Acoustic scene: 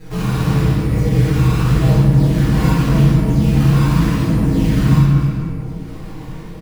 bus